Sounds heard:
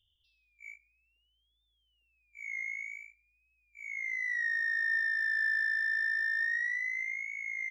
animal